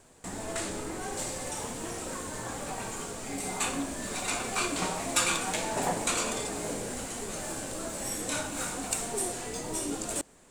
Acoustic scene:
restaurant